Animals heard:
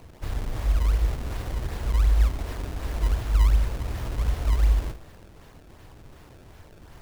unidentified bird